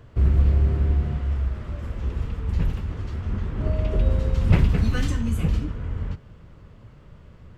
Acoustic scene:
bus